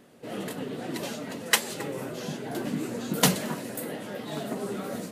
This is 4 and a half minutes of background noise from a New York City diner, including people talking, clanging plates and glasses and forks and knives and cups being cleared away by staff. Crucially, no music is playing. This means you can either use this clean, or layer in your own rights-cleared music if you're using this in a film or whatever.
Recorded in 2016 with an iPhone — don't let the recording device scare you, it sounds pretty good and certainly fine for this kind of background noise. Use it in any way you like for any purpose.
Warmly,